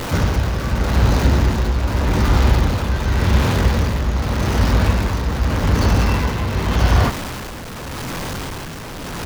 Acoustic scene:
residential area